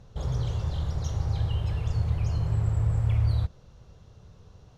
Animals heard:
Gray Catbird, Ovenbird